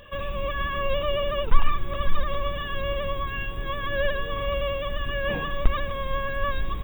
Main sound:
mosquito